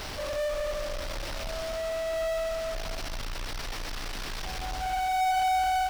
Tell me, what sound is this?
Metal stretch and scrape Two
Metal stretch and scrape
scrape, industrial